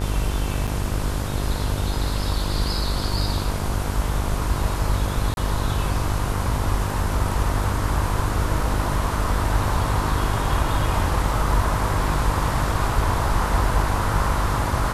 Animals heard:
Common Yellowthroat, Veery